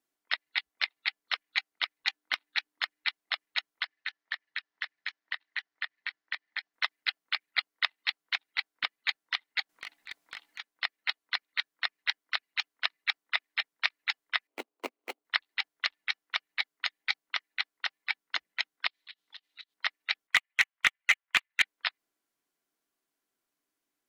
Ticking of mechanical (wind-up) clock, as captured with a simple homemade piezo contact microphone attached to the rear surface. The clock was a cheap folding travel alarm ("Equity" brand, made in China and purchased at a local pharmacy), and the microphone was made from a Radio Shack piezo buzzer.
mechanical, tick, wind-up, clock, contact-microphone, piezo, ticking, contact